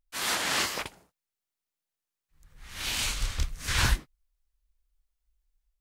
hat take off put on
take, put, hat, off